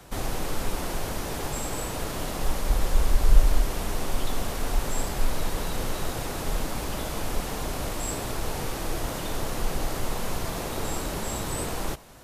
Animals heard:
Golden-crowned Kinglet, Mountain Chickadee